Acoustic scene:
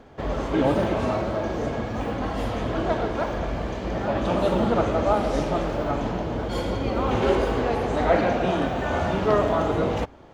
crowded indoor